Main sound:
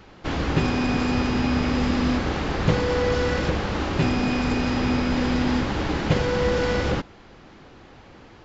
slide rail